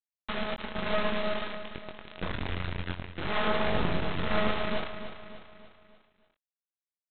14 Moving school desk
Moving school desk
desk, school